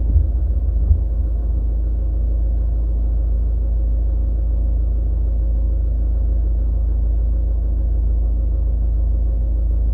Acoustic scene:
car